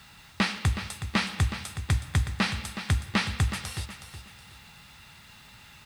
4 Beat 10 upbeat
upbeat drum loop
drums, loop, Trip-hop, drum-loop, Triphop, beat